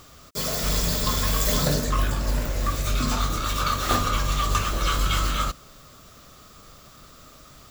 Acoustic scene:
restroom